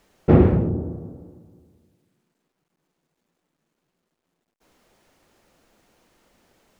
uncompressed cannon
A miniature cannon firing.
artillery, bang, bomb, boom, cannon, explosion, explosive, kaboom, pow, shot